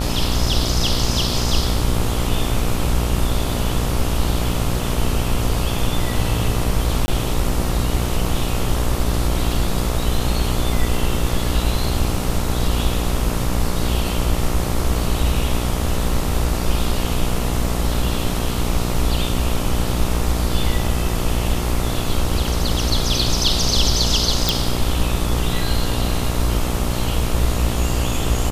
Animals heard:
Black-and-white Warbler, Black-throated Blue Warbler, Eastern Wood pewee, Ovenbird, Red-eyed Vireo, Wood Thrush